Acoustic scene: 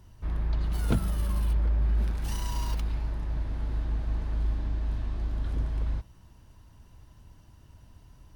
car